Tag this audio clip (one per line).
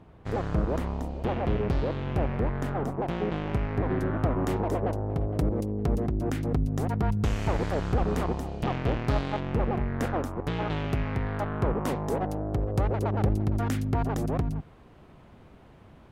130bpm
Db
loop
major
music
reasonCompact